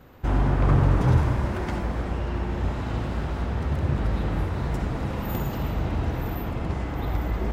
Chinatown Sidewalk
people talking in the streets in Chinatown ambience